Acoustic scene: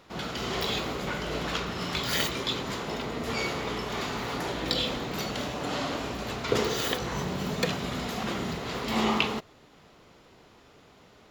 restaurant